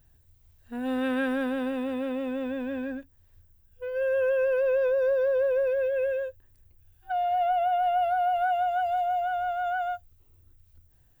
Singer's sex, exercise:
female, long tones